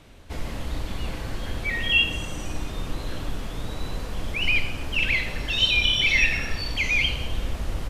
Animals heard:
American Robin, Black-throated Green Warbler, Eastern Wood pewee, Wood Thrush